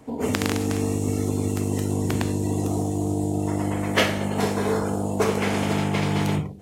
Crappy lo-fi recording of an espresso machine in a corporate kitchen
coffee-machine, espresso, coffee, kitchen